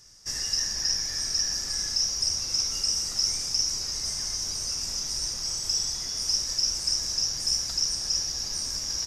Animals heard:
Buff-throated Woodcreeper, Great Tinamou, Hauxwell's Thrush, Plain-winged Antshrike